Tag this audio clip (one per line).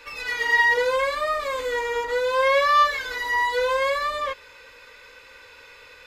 arc
non-electronic-effects
strings
violin